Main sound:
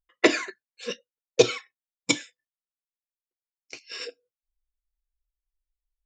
throat clearing